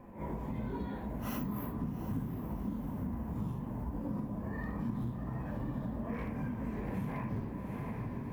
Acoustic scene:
park